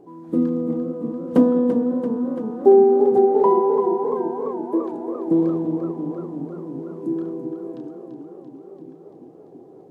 Night relax - piano mood atmo